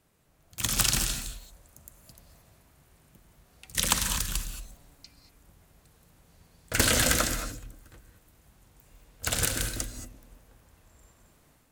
This sound was recorded for use in a video game mod. It was used as part of vomiting sound effect. Pretty gross. I heated up a bunch of vegetable soup to get it nice and slushy, and poured it back and forth between metal pans. This was a fun one to record, though my back porch got pretty messy. I did this with a couple of Kam i2's into a Zoom H4N (though I think it sounds better in with just one side in mono).
Hear the sound in-game here: